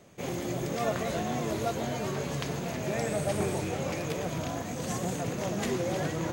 crowd cars town square cuba1
crowd cars traffic town square cuba